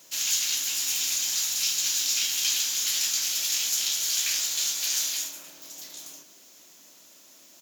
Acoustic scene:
restroom